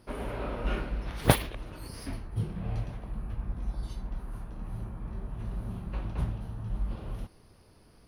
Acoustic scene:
elevator